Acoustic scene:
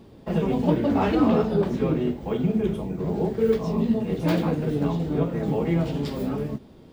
crowded indoor